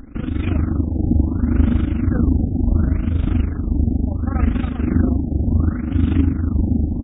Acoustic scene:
bus